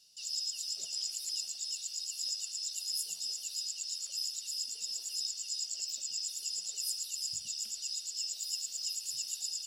Thailand jungle night crickets +water knocks boat hull1
Thailand jungle night crickets +water knocks boat hull
water, night, boat, field-recording, crickets, Thailand